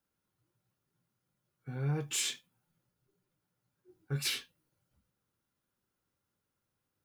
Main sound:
sniff